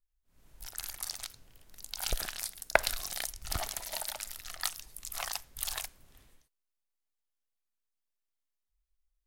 mixing potato salad